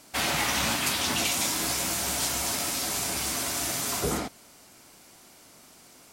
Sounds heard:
running water, toilet flushing